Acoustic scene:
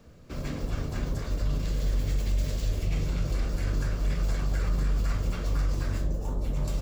restroom